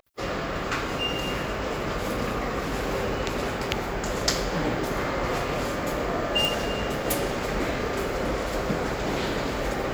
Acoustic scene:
subway station